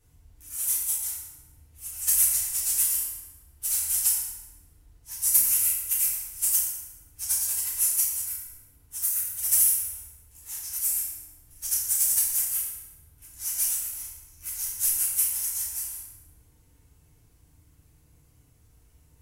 Shakes recorded at different intensity and rythm.
maracas, percussion, percussive, shake, shakes, shaking